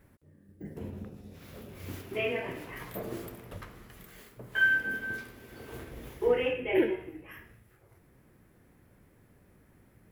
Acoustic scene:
elevator